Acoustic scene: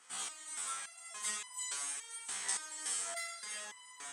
cafe